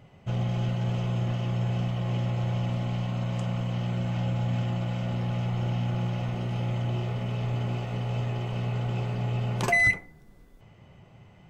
sounds of a microwave
beep, machine, microwave